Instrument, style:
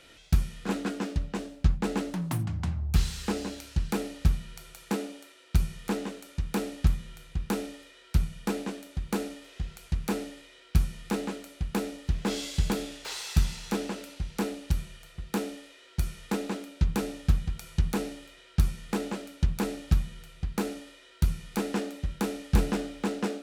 drum kit, rock